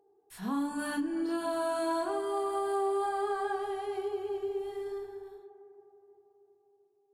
Me singing "fall and die". The clip preview might have squeaks and sound crappy, but the download is high quality and squeak free.
Recorded using Ardour with the UA4FX interface and the the t.bone sct 2000 mic.
You are welcome to use them in any project (music, video, art, interpretive dance, etc.).
The original song was made using 4/4 time at 125BPM